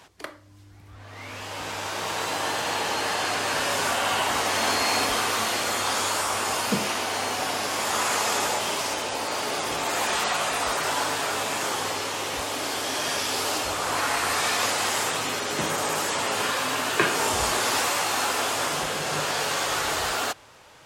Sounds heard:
vacuum cleaner